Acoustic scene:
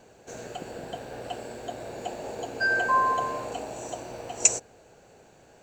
car